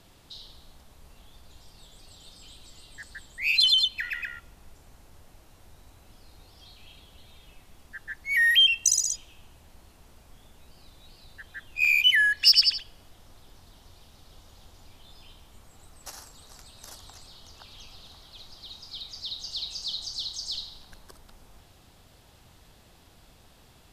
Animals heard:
Black-and-white Warbler, Ovenbird, Red-eyed Vireo, Veery, Wood Thrush